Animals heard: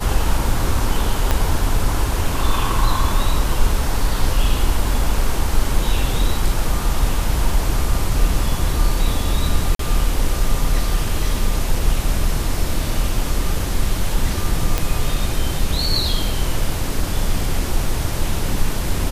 Eastern Wood pewee, Hairy Woodpecker, Hermit Thrush, Red-eyed Vireo